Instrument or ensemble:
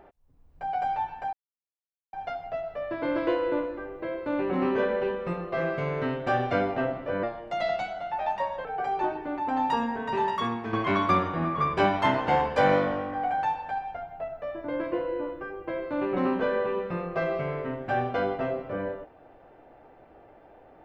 solo piano